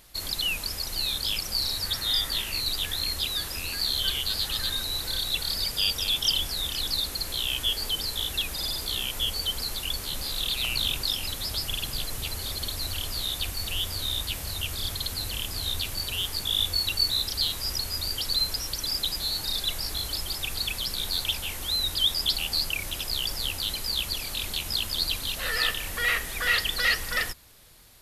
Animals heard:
Erckel's Francolin, Eurasian Skylark